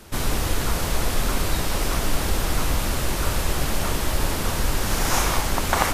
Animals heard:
Eastern Chipmunk